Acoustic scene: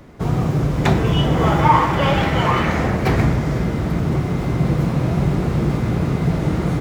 subway